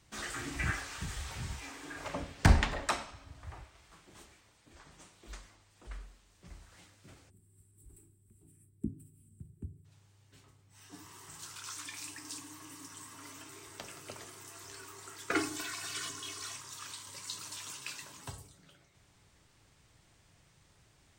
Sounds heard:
door open close, footsteps, running water, toilet flushing